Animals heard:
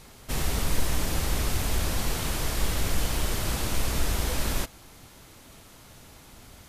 Mourning Dove